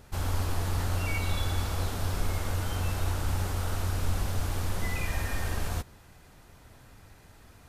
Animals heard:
Hermit Thrush, Ovenbird, Wood Thrush